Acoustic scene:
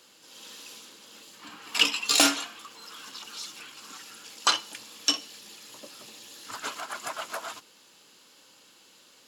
kitchen